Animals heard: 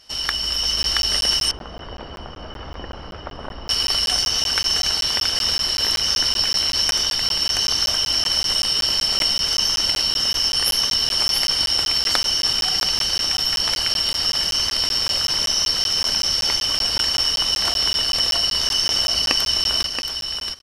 White-eared Ground-Sparrow